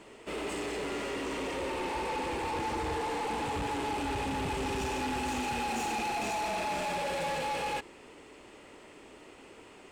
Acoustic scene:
subway station